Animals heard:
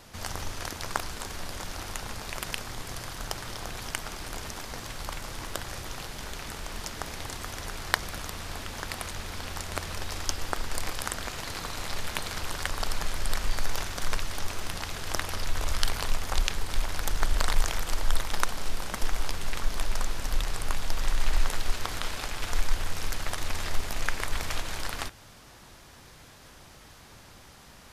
Winter Wren